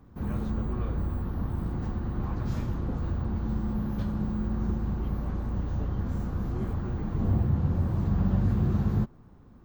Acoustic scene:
bus